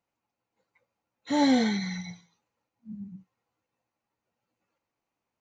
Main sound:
sigh